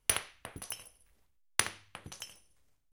Bouncing lightbulb 1
Dropping a small lightbulb, but apparently not high enough to break. So it chooses to bounce instead.
Recorded with:
Zoom H4n op 120° XY Stereo setup
Octava MK-012 ORTF Stereo setup
The recordings are in this order.